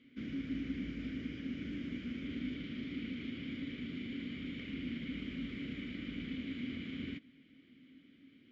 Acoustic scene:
street